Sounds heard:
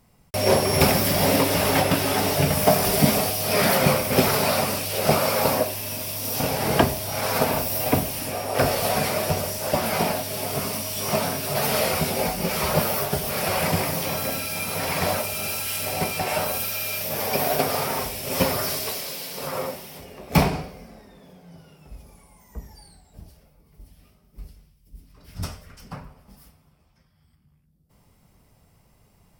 bell ringing, door open close, footsteps, vacuum cleaner